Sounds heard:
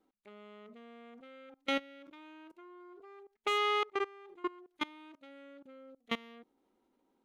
wind instrument and woodwind instrument, musical instrument, music